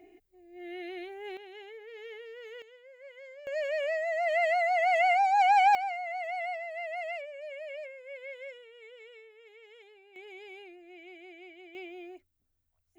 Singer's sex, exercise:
female, scales